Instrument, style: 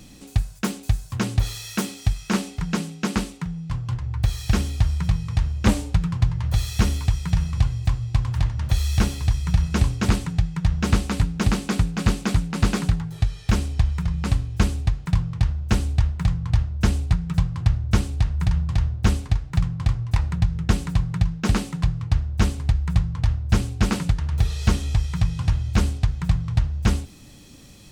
drum kit, jazz